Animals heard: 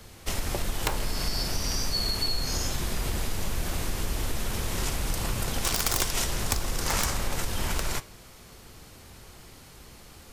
Black-throated Green Warbler